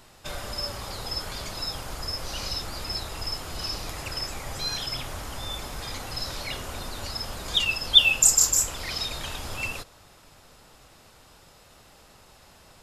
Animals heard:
Gray-backed Camaroptera